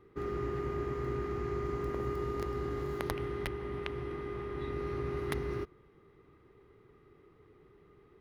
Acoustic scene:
subway